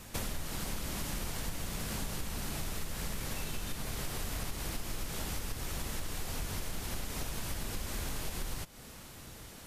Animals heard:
Swainson's Thrush